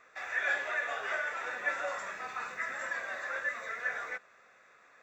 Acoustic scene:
crowded indoor